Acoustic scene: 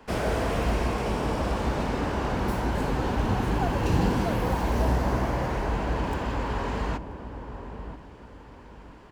street